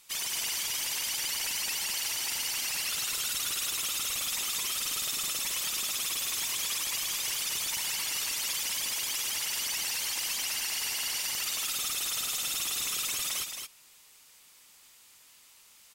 granular ambience 7 stardust attack
Created entirely with granulab, simulation of subatomic space particle sized piranhas attacking the outside of your reentry capsule.
ambient, artificial, free, granular, sample, sound, stereo, synthesis